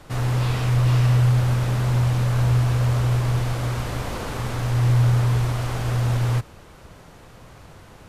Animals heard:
Steller's Jay